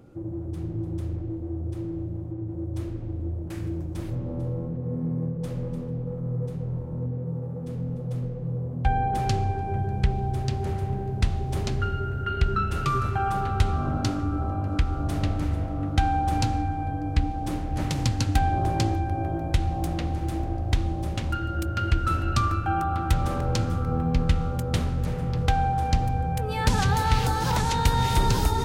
Heroes of the Moon
This is one of my better creations out here!
But i think you a deserve this wonderfull piece
I created this whole song with LogicX and several plugins and sample library
I own all content in this song so im free to give it away for free!
Alien, Aliens, ambient, Cello, cinematic, Electronic, Game-Creation, Hyperdrive, Instrument, movie, Noise, Orchestra, Outer, Outer-Space, Phaser, Sci-Fi, SciFi, song, Space, Spaceship, Spook, Violin, Warp